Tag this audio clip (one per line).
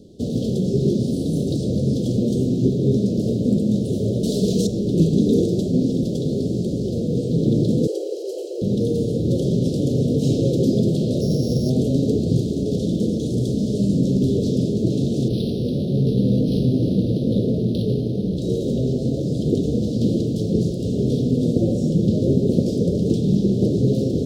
Field-recording
Walla
Office
ambience